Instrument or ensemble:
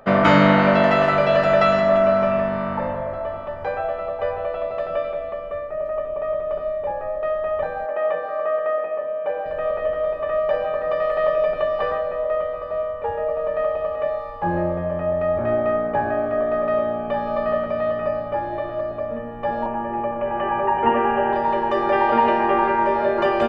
solo piano